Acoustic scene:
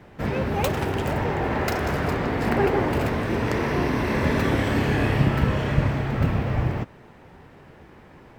street